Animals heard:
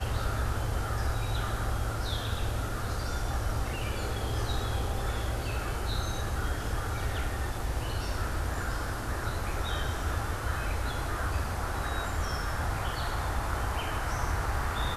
American Crow, Gray Catbird